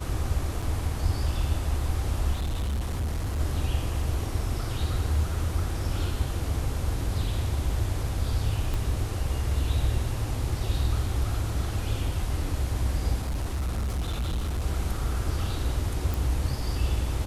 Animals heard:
Red-eyed Vireo